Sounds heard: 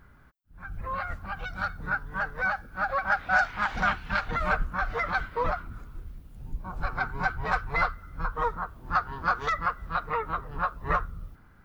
fowl, livestock and farm animals and working animals, animal